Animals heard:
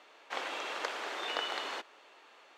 Wood Thrush